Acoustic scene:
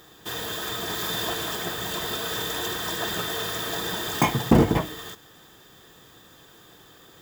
kitchen